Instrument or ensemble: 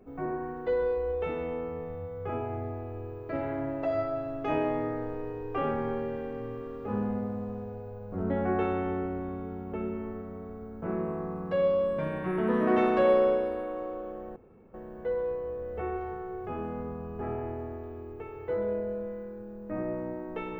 solo piano